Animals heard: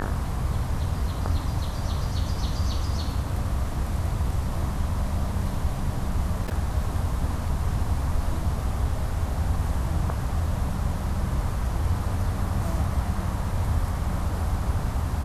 Ovenbird